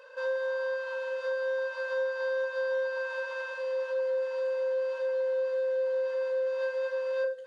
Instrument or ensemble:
baroque tenor recorder